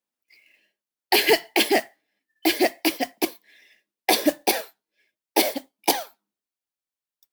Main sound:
laughter